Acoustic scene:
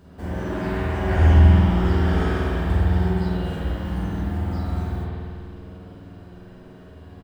residential area